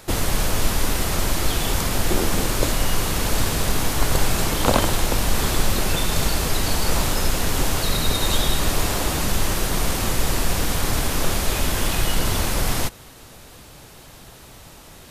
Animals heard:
Swainson's Thrush, Winter Wren